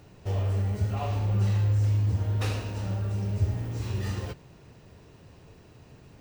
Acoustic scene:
cafe